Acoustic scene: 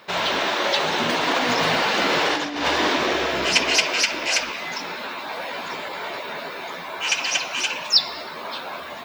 park